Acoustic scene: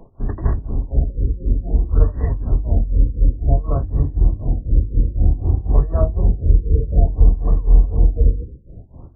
car